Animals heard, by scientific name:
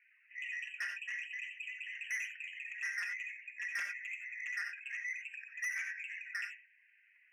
Boana bischoffi, Leptodactylus latrans, Sphaenorhynchus surdus